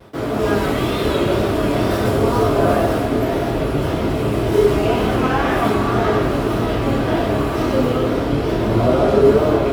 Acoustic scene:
subway station